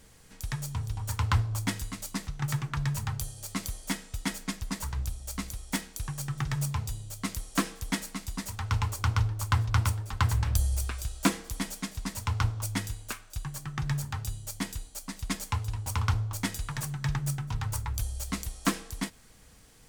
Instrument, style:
drum kit, latin